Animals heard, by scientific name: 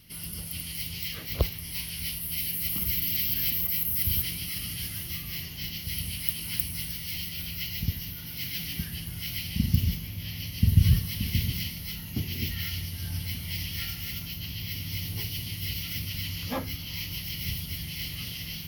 Pterophylla camellifolia